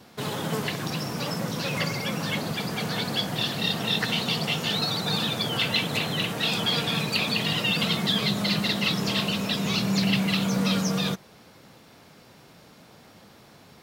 20060425.channel.ambiance02
ambiance near a channel. Insects, frogs croaking and several species of birds. Sennheiser ME62 > iRiver H120 / ambiente en un canal de marisma, con insectos, ranas y diversos pajaros